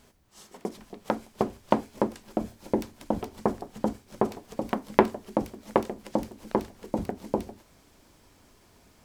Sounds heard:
run